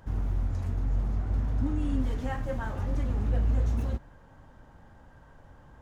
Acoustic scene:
bus